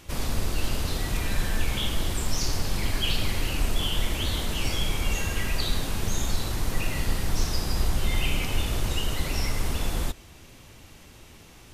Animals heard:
Red-eyed Vireo, Scarlet Tanager